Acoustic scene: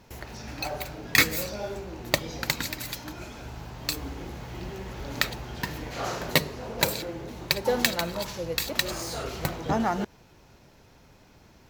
restaurant